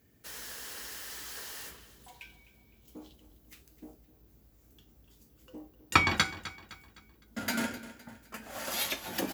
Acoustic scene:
kitchen